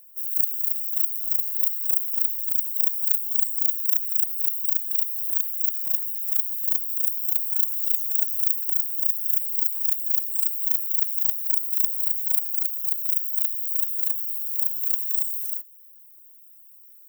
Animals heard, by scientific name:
Platycleis albopunctata